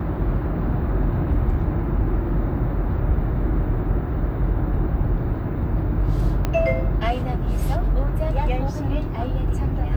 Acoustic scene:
car